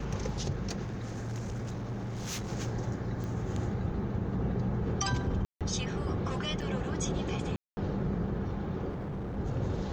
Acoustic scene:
car